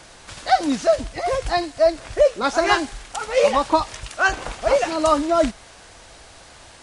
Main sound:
footsteps